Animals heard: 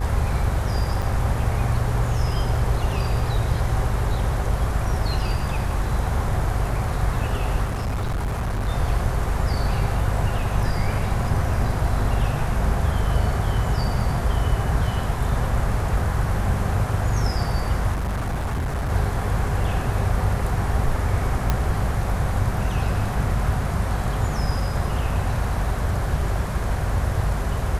Baltimore Oriole, Red-winged Blackbird